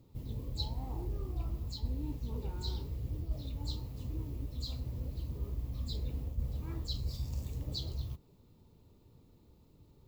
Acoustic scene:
park